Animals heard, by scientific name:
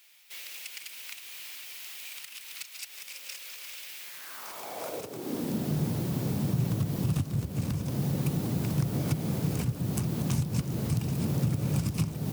Gryllus bimaculatus